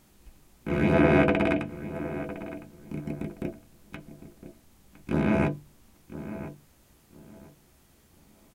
Recorded with my Sony MZ-N707 MD and Sony ECM-MS907 Mic. I created these sounds by rubbing my dry finger across some old painted wood, resulting in a sort of creaky wood type sound. The mic was also rather close to the sound source.
sfx, creak, wood